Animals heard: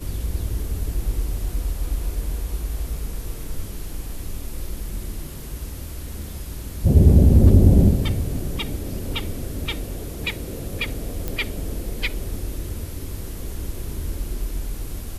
Erckel's Francolin, Eurasian Skylark